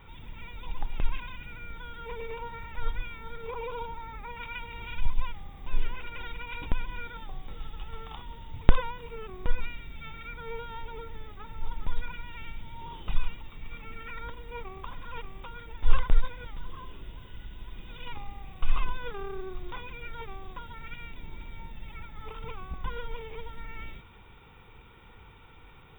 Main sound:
mosquito